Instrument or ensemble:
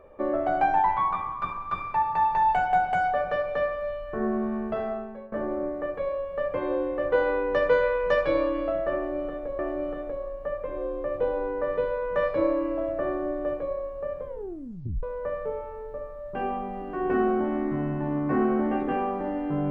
solo piano